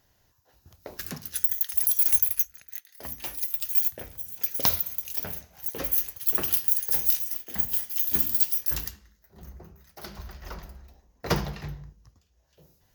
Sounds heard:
door open close, footsteps, keychain